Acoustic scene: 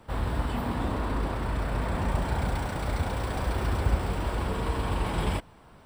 street